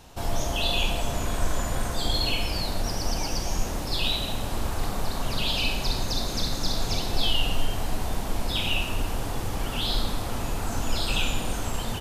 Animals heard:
Black-throated Blue Warbler, Blackburnian Warbler, Ovenbird, Red-eyed Vireo